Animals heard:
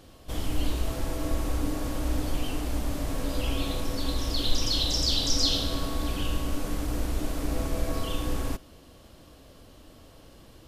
Ovenbird, Red-eyed Vireo